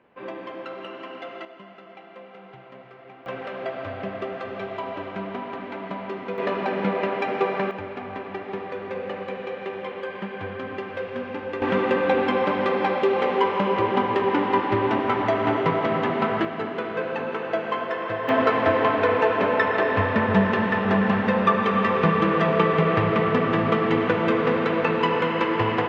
nice music played on keyboard as it is FX Arpeggiator by kris klavenes 19.11.2021
Arpeggiator, keyboard, nice-music, kris-klavenes